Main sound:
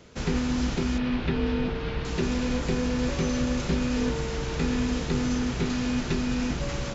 slide rail